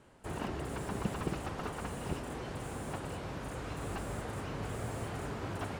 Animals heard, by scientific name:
Atrapsalta corticina